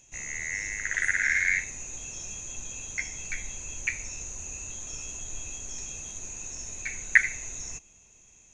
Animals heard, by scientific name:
Pithecopus azureus